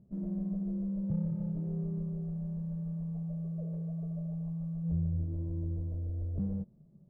Ambient Jam 1
Ambient synth drone
ambient, drone, synth